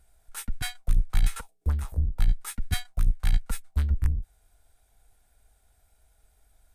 a maestro drum machine rhythm filtered through a digitech talker.
loop, drumloop, processed, filtered, vocoded